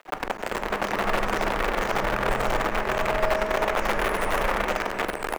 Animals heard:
Black-throated Blue Warbler, Black-throated Green Warbler, Eastern Wood pewee, Red-eyed Vireo